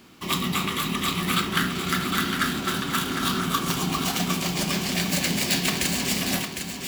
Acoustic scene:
restroom